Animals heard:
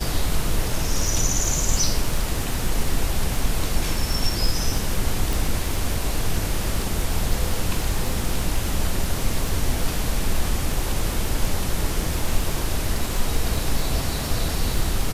Black-throated Green Warbler, Northern Parula, Ovenbird